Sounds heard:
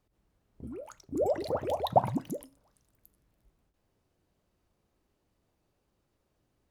liquid